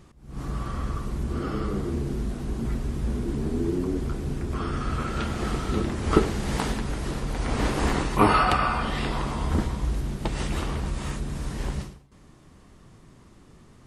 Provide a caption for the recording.
Moving while I sleep. I didn't switch off my Olympus WS-100 so it was recorded. The neighbour's moped didn't wake me up.